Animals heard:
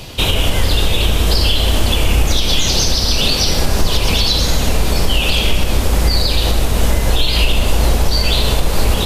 Black-throated Blue Warbler, Canada Warbler, Red-breasted Nuthatch, Red-eyed Vireo